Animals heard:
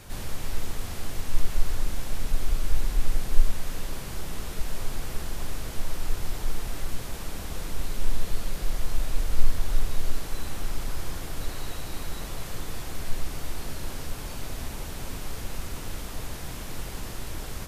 Black-throated Blue Warbler, Winter Wren